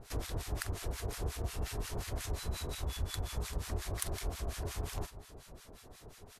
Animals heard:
Black-capped Chickadee